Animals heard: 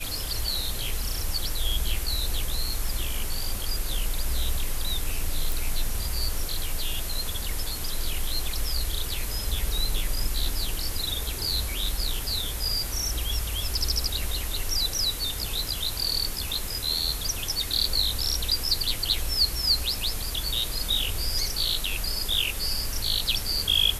Eurasian Skylark